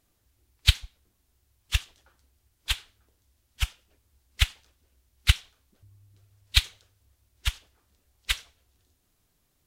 Close Combat Thin Stick Whistle Whiz Whoosh through Air
Thin fibreglass stick whistling through the air.